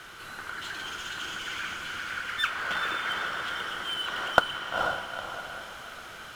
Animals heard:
Apapane, Iiwi, Red-billed Leiothrix